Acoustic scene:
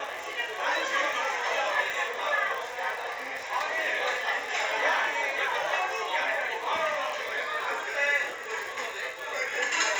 crowded indoor